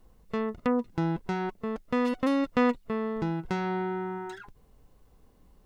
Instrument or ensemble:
acoustic guitar